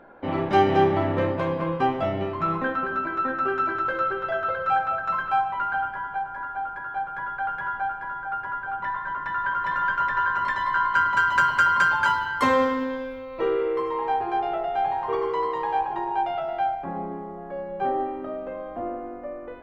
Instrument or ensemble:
solo piano